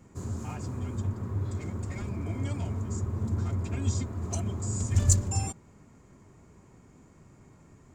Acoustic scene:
car